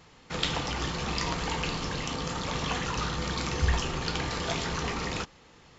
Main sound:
pump